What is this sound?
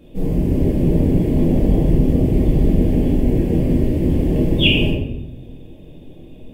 Purple Martin at San Carlos
progne-subis, purple-martin